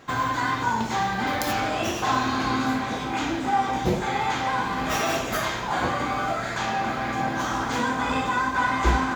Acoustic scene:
cafe